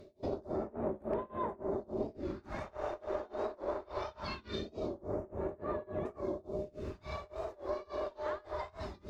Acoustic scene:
residential area